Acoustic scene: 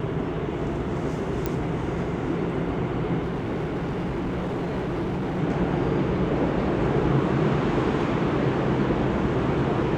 subway